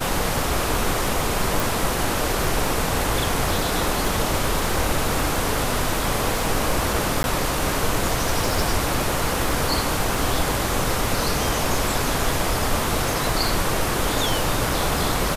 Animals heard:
Dusky Flycatcher, Fox Sparrow, Mountain Chickadee